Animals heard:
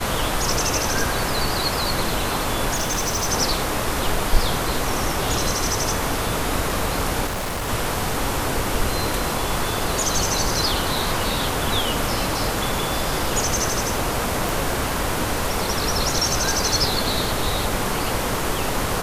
Green-tailed Towhee, Mountain Chickadee, Mountain Quail